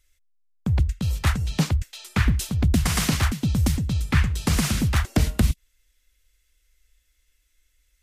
sample sund song loops